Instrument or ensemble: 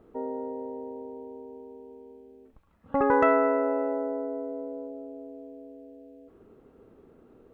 electric guitar